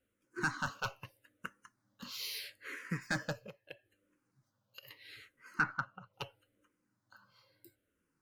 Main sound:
laughter